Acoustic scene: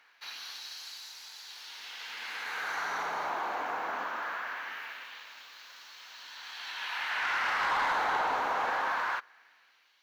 street